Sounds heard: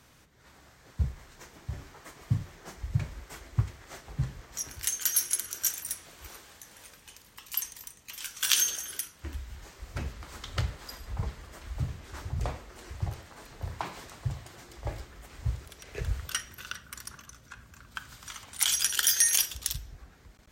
footsteps, keychain